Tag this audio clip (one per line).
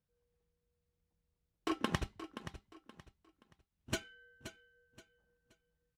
open
metal